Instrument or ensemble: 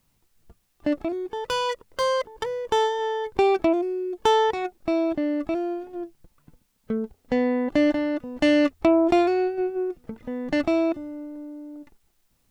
acoustic guitar